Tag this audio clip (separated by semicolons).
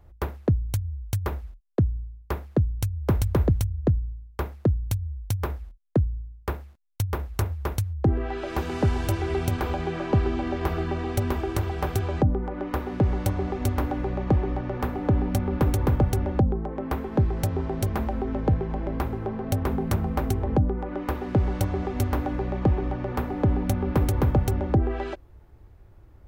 instrumental; loop